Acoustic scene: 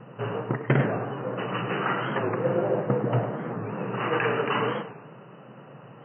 restaurant